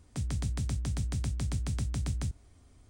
A simple Trancy Drumroll, use with the other in my "Misc Beat Pack" in order from one to eleven to create a speeding up drumroll for intros.